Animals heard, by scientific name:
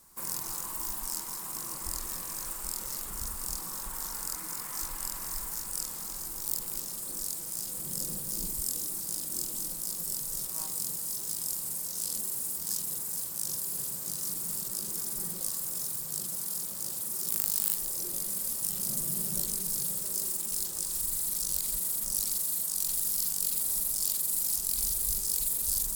Stauroderus scalaris